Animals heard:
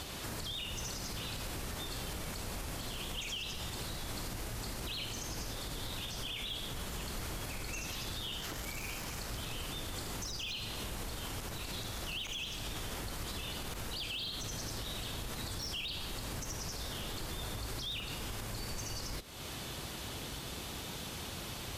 Black-capped Chickadee, Red-eyed Vireo, Scarlet Tanager